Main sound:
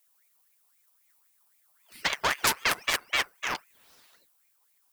laughter